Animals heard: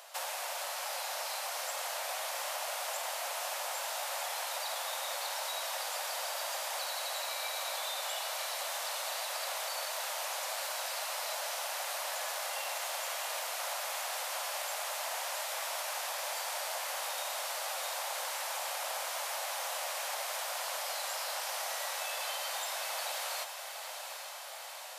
Black-throated Blue Warbler, Hermit Thrush, Winter Wren